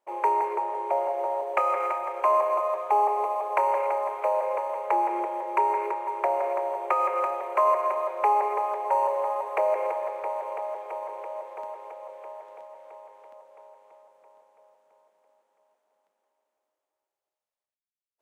Mysterious But Happy Synth Pluck Loop [90 bpm] [G Sharp Major]
calm, delay, free, happy, loop, melodic, melody, mysterious, pluck, soothing, synth